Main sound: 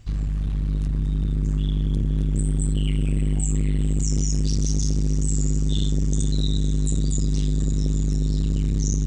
cat meow